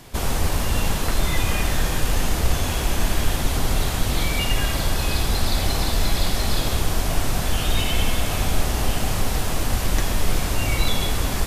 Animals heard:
Black-and-white Warbler, Hermit Thrush, Ovenbird, Wood Thrush